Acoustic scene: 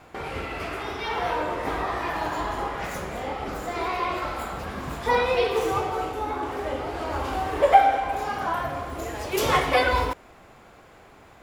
crowded indoor